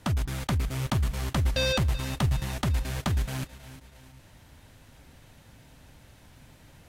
Dance Pt. 7
mixture of steps 1,2 and 5. Oscillator kick 01 used because it is great.
beat, progression, drum, melody, trance, bass, drumloop, techno